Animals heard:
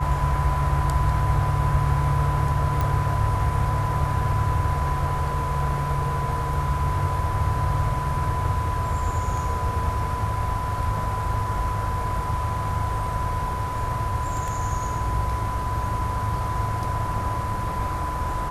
Black-capped Chickadee